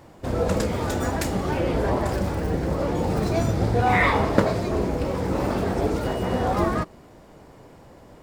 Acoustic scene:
crowded indoor